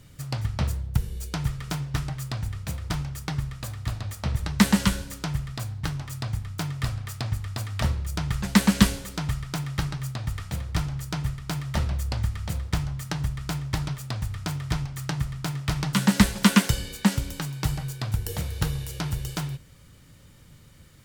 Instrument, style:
drum kit, latin